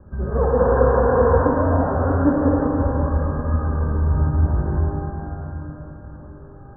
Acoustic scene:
car